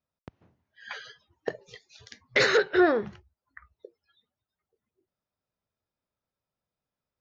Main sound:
cough